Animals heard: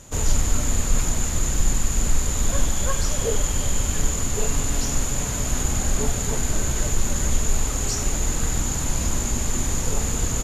Rufous-capped Warbler